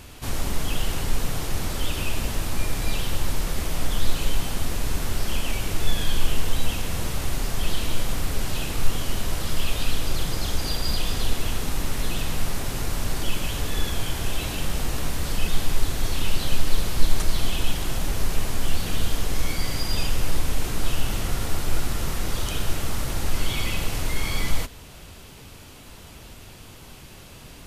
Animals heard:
Black-throated Green Warbler, Blue Jay, Ovenbird, Red-eyed Vireo